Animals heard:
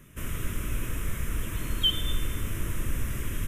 Wood Thrush